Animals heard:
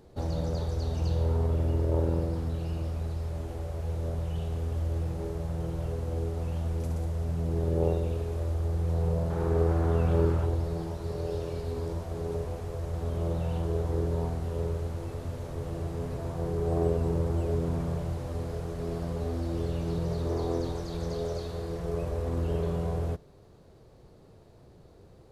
Common Yellowthroat, Ovenbird, Red-eyed Vireo